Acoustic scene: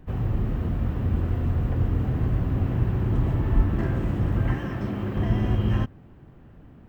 car